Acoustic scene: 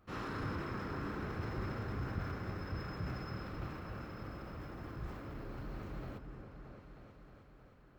street